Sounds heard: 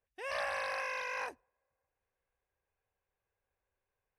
screaming, human voice